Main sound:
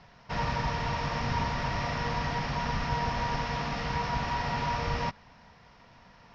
fan